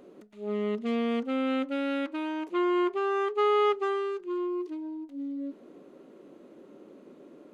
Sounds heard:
wind instrument and woodwind instrument, musical instrument, music